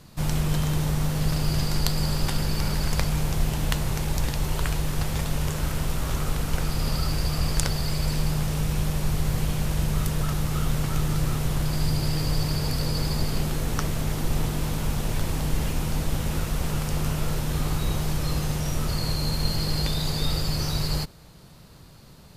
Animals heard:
American Crow, Dark-eyed Junco, Red-breasted Nuthatch, Winter Wren